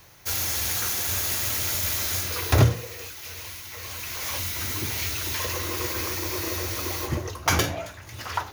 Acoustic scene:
kitchen